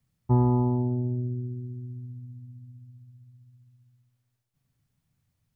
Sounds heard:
bowed string instrument, musical instrument, music